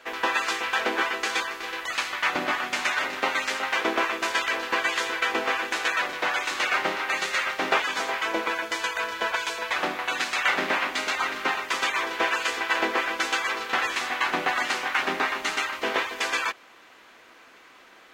Osiris Virus C recorded to a tape and back